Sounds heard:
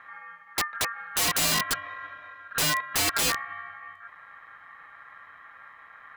electric guitar, guitar, plucked string instrument, musical instrument, music